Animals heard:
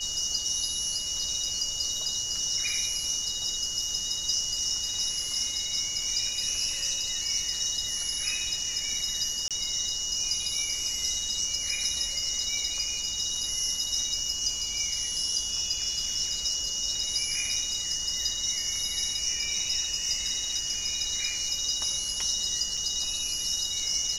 Black-faced Antthrush, Buff-breasted Wren, Goeldi's Antbird, Hauxwell's Thrush, Spot-winged Antshrike, Striped Woodcreeper